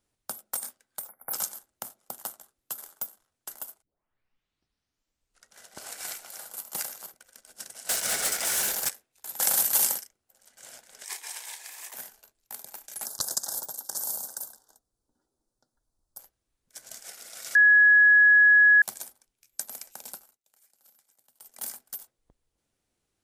U.S. Coins sliding across metal and into metal pan full of coins. I recorded it to recreate a parking meter coin drop. Many variations in the audio file. Recorded on a H4N with an EV-635 mic.